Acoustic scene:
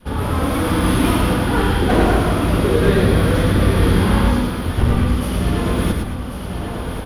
cafe